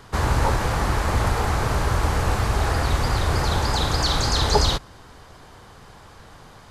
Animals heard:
Ovenbird